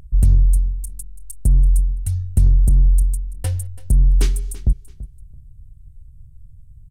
Drumloop A new age starts kick+hihat fill - 2 bar - 98 BPM (no swing)
drum-loop, break, beat, breakbeat, groovy